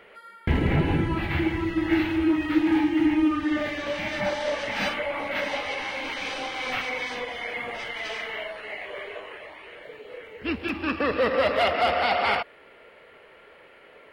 Remix of sound effects to provide a jump scare for a Halloween prop